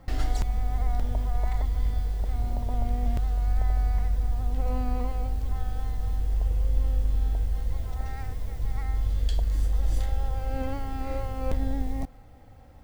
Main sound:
mosquito